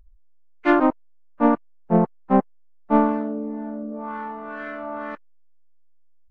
Poly-8 D Phrygian 120
120bpm, D, loop, Phrygian, synth